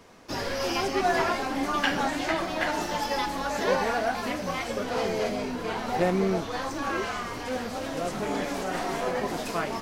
Bastoners walking through the market of Sant Andreu. Nov 30, 2013. Zoom H2.
bastoners, bells, field-recording, market, people, rattles, sonsstandreu, soundscape